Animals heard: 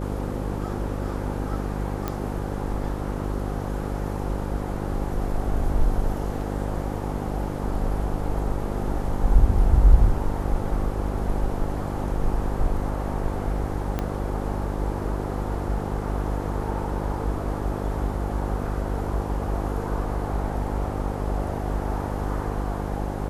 American Crow